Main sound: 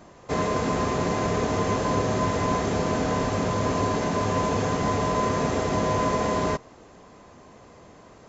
fan